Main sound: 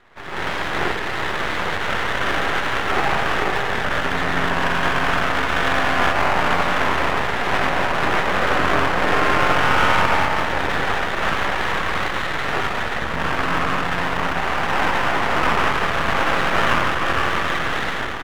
power drill